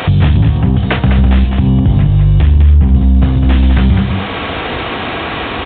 Vexst SoFunky 11OBPM New BasSiE Again, Amigo
A beat with a very funky bassline. Just fooling around more with VEXST's wonderful snares.